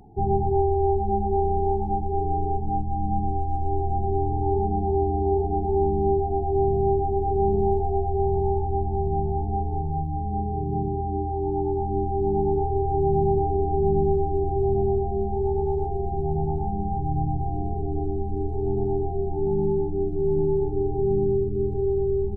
This sample is part of the "SineDrones" sample pack. 2 minutes of pure ambient sine wave. Resembling singing bowls, but these are purely synthetic.